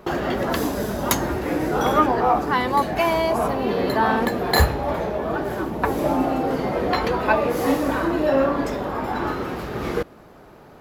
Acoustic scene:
crowded indoor